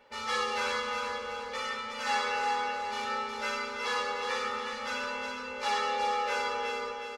111013 - Sirmione - Kirchenlaeuten
field recording of the church bell in Sirmione.
field-recording, bell, church